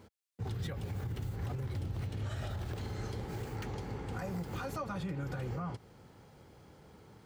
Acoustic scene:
car